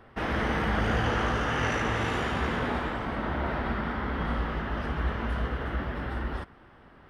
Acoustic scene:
street